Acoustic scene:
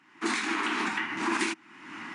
elevator